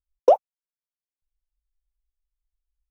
UI Pop - Variation 1.